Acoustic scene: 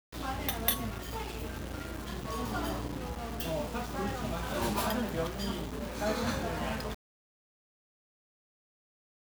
restaurant